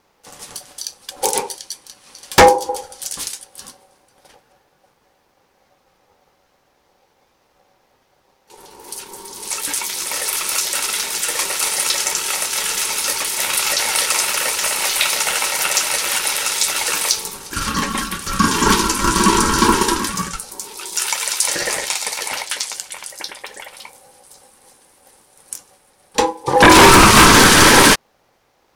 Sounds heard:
running water, toilet flushing